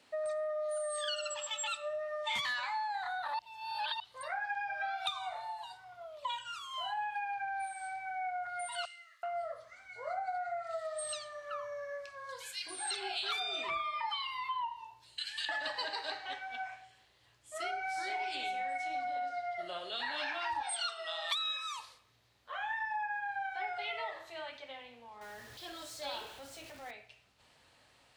Two small but loud dogs tuning in to the ancient call of the wild from primordial doglore recorded with DS-40.
song, canine, howl, inside, singing, dog